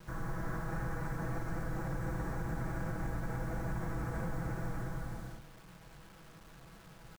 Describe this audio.
juice fridge
This is the sound of the juice refrigerator at the CoHo, a cafe at Stanford University.